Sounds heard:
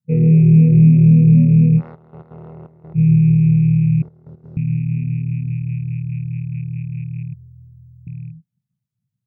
guitar, plucked string instrument, musical instrument, music